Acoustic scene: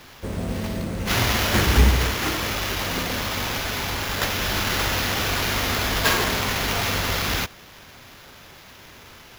subway station